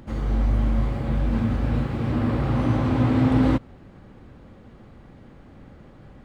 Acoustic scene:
street